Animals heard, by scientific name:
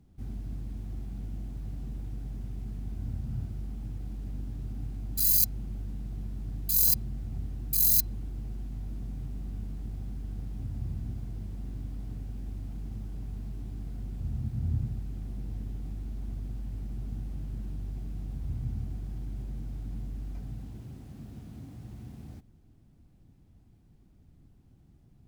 Rhacocleis germanica